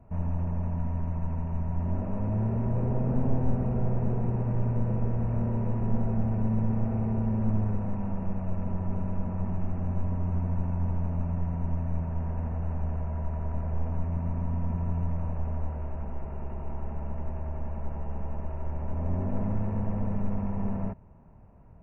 This is frim the machine room for a water jet system with many nozzles. A computer dirigates the dancing water cascades, which vary from 1 meter high to more than 15 meters. A ver complicated servo system decides when a nozzle operates: direction, time, pressure, nozzle number are components. The spinning sound you hear is from one of many water jet pumps, which idle most of the time, while they suddenly must work at maximum speed. The water jet playing use idling pumping so that pressure can rise momentarily. This is a pygmee water jet player compaared to those in Las Vegas, but the principles are the same.